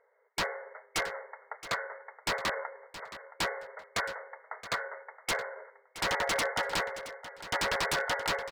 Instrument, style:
drum kit, funk